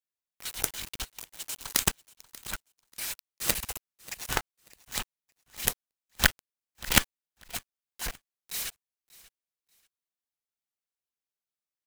small paper notes
me tossing around and running my fingers through a stack of sticky notes. recorded at my desk.